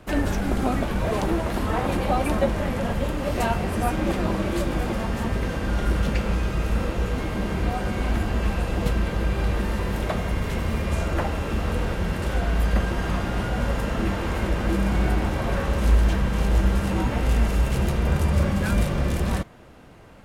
Tram indoor
indoor, rail, transport, travel